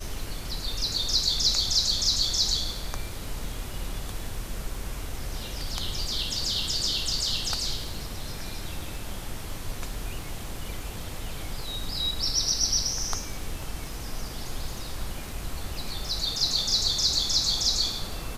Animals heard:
Black-throated Blue Warbler, Chestnut-sided Warbler, Hermit Thrush, Mourning Warbler, Ovenbird